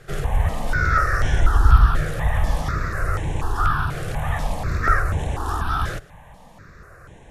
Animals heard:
American Crow